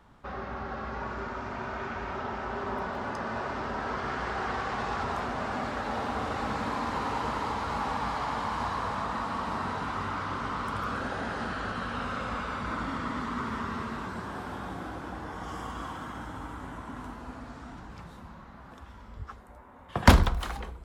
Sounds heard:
window open close